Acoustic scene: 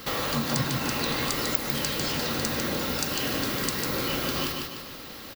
park